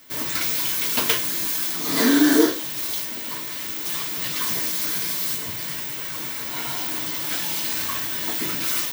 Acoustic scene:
restroom